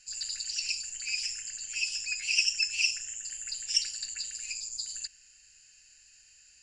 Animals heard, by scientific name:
Dendropsophus minutus, Dendropsophus nanus, Leptodactylus podicipinus